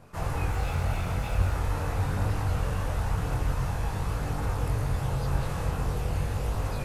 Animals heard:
Tufted Titmouse